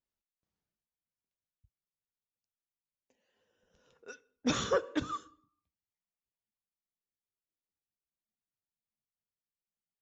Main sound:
cough